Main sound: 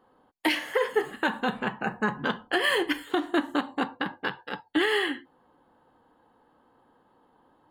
laughter